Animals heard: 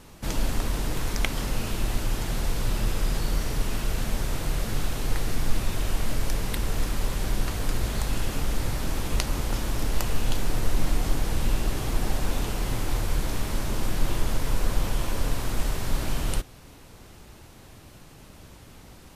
Black-throated Green Warbler, Red-eyed Vireo